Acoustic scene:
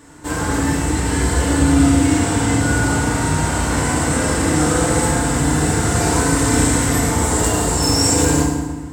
street